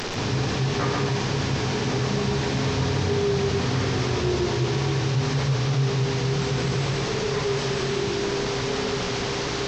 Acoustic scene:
elevator